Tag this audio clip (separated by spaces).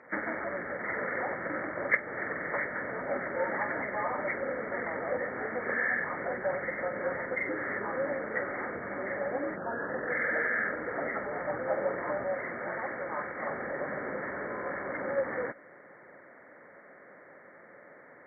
vienna praterallee people field-recording restaurant